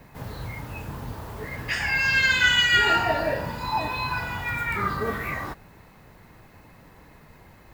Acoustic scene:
park